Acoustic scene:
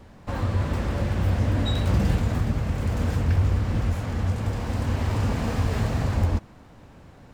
bus